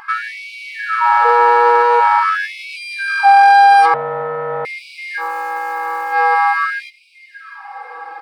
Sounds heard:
wind instrument and woodwind instrument, musical instrument, music